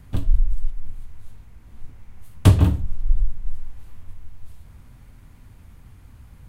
closing a cupboard
breakfast, cupboard